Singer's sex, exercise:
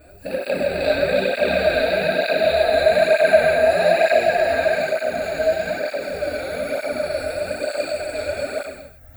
male, arpeggios